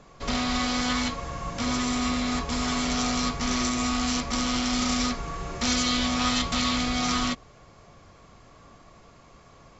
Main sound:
slide rail